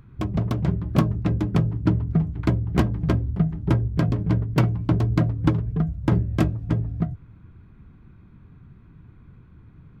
sunrise drums burningman 2013
Trio of drummers playing, right at the crack of dawn, near the temple.
Burning, Drummers, Drums, howls, man, playa, sunrise